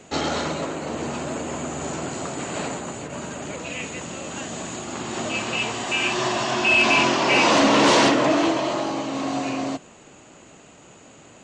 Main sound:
truck